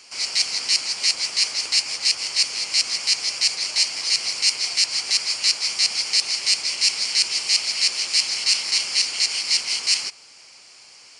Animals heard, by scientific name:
Cicada orni